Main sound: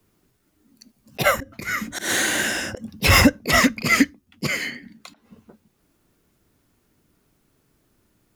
cough